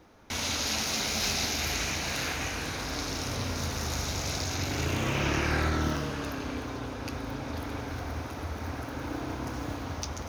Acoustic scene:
street